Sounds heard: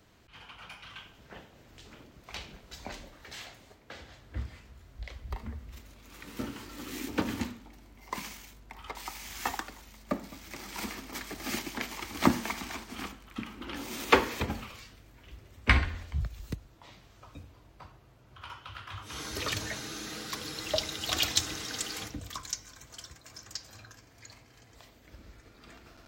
footsteps, keyboard typing, running water, wardrobe drawer open close